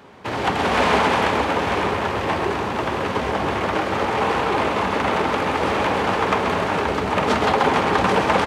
dakraam regen II
Recording of a roofwindow during a bit of a rain storm. Sennheiser MKH-415T -> Sound Devices 722 -> light eq and normalisation in Adobe Audition.
window, water, rain, weather, drip, field-recording